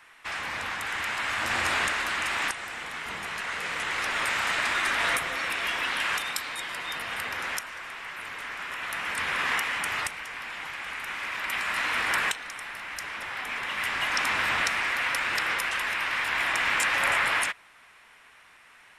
under bridge2 300510
30.05.2010: 21.00. Under the Przemysl I bridge in the city of Poznan where I was watching overfilled the Warta river because of the main flood wave. The sound reverbed a little bit.
There are audible: bird song, passing by cars, church belles, dripping, people steps (a hundreds of people are watching the flood in these days)- I calls this phenomenon - the flood tourism.
more on:
bridge, cars, birds-singing, poland, water, poznan, dripping